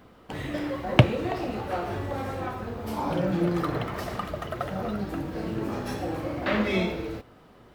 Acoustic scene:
crowded indoor